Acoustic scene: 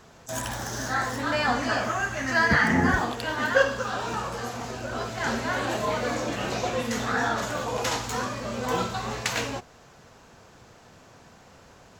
cafe